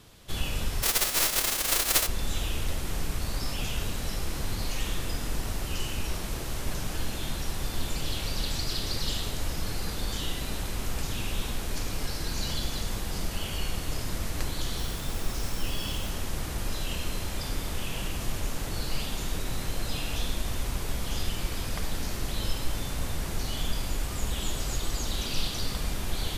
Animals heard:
Black-and-white Warbler, Black-capped Chickadee, Black-throated Green Warbler, Chestnut-sided Warbler, Eastern Wood pewee, Ovenbird, Red-eyed Vireo